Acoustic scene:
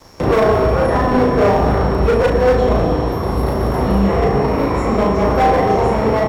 subway station